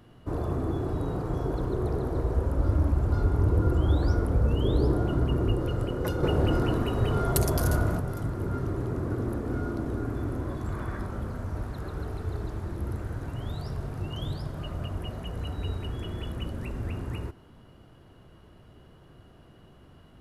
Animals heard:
Black-capped Chickadee, Canada Goose, Northern Cardinal, Song Sparrow